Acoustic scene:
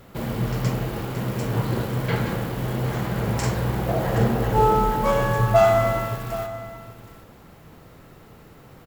elevator